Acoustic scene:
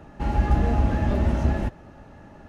subway